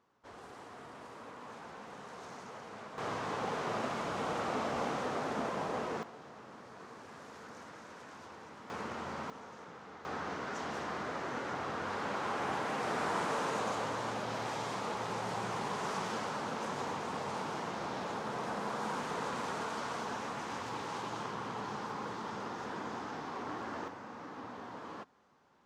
Recorded traffic under a bridge with water dripping around me and a homeless man making noise. Recorded to Tascam HDP2